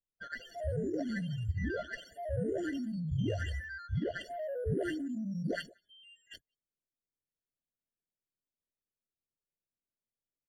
asceninding weirdness 6 pixels
asceninding, weird, weirdness